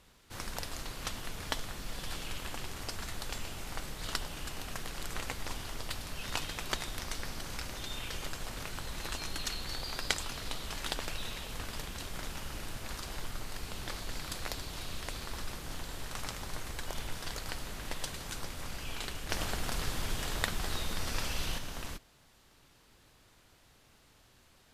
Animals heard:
Black-throated Blue Warbler, Blackburnian Warbler, Red-eyed Vireo, Yellow-rumped Warbler